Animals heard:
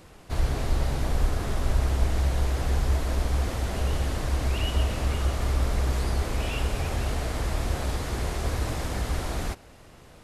Great Crested Flycatcher